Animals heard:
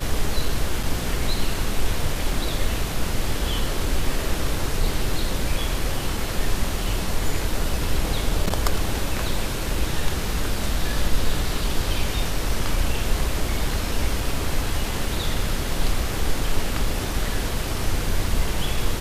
Ovenbird, Red-eyed Vireo